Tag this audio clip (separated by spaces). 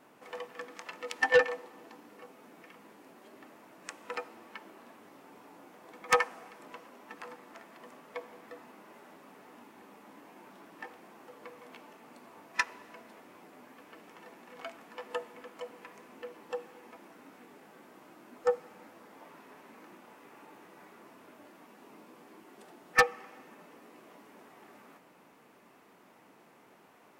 effect field-recording fx processed raindrops wet